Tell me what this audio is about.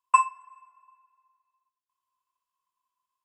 This is the first in a multisampled pack.
The chimes were synthesised then sampled over 2 octaves.
This is the note C.
chime, metallic, one-shot, short, synthesised